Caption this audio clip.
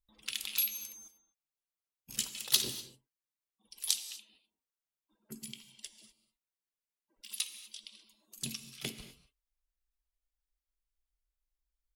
picking up keys from a table
car-keys, keys, OWI, pick-up, table